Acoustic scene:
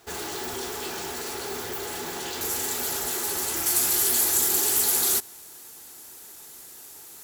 restroom